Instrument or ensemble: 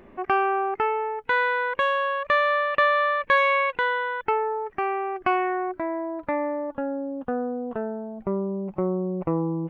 electric guitar